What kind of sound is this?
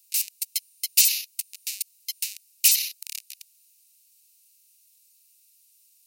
shuffly and crunchy
nintendo, lsdj, loop, gameboy